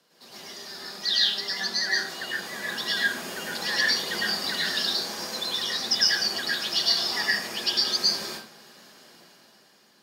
short toed eagles
Short toes eagles are occasional visitors to us here near our home in the hills of Andalucia, Spain. In this case there are three circling above the adjacent hill. I consider myself luck to get this recording...as they are normally too high to pick up the calls clearly, and even with the small bird chatter in the foreground, was pleased with the results. Can do better tho ...watch this space!:)
circaetus-gallicus, culebrera, eagle, eagle-call, eagle-cry, short-toed-eagle